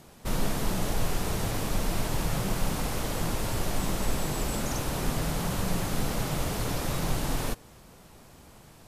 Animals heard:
Golden-crowned Kinglet